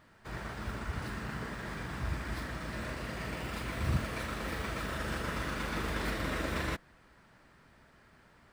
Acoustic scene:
residential area